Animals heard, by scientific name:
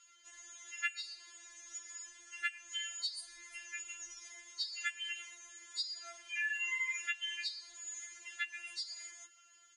Dendropsophus nanus, Leptodactylus podicipinus, Physalaemus albonotatus